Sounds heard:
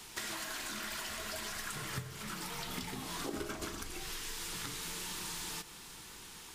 tap, chatter, toilet flush, gurgling, human group actions, domestic sounds and home sounds, water